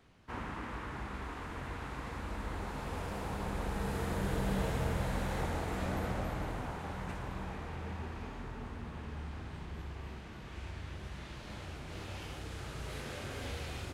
In a bench on the street next to a road at night in Madrid
Any thursday, 12:00 am more or less. I was sitting down in a bench, looking to the buildings opposite me, with the road at my back. My handy recorder Zoom H4n in my hands. Some people was chatting next to a car and then they got inside and they left (you can hear that on the left channel. Got it? "Left" channel :D). You can hear people passing from one channel to another, cars and motorbikes.
It was in C/ Bravo Murillo (Madrid, Spain). In that part, it is a one way street for vehicles, so all of them go from right to left channel.
Custom scratching: Fiverr
ambient, cars, motorbikes, one-way-street, people-chatting, people-walking, street